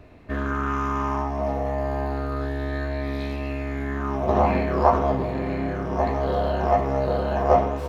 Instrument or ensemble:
didgeridoo